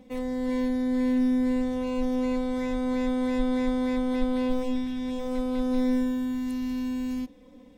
Buzzes made using an electric toothbrush.
buzz, electric, vibrate, whir, toothbrush